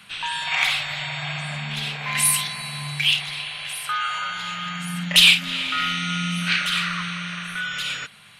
a horror game menu ambience i created using fl studio.